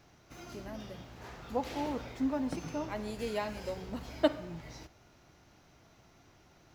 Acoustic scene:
restaurant